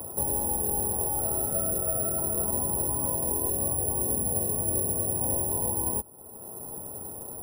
Once I made these pads for yourself. They are in my music. But you can use them totally free.
soundscape, texture